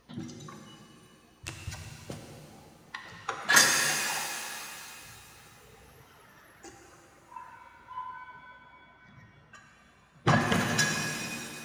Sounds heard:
window open close